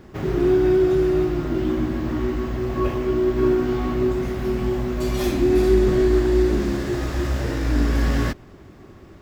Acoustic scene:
cafe